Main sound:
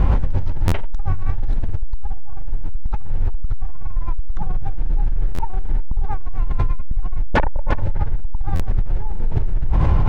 mosquito